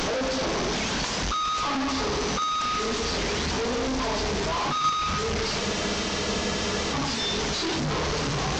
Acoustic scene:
elevator